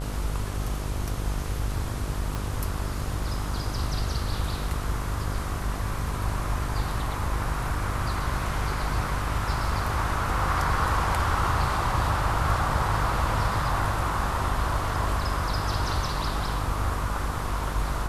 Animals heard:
American Goldfinch, Northern Waterthrush